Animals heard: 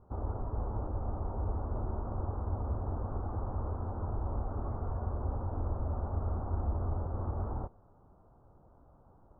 Black-capped Chickadee, Red-winged Blackbird